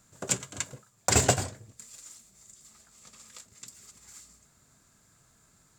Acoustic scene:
kitchen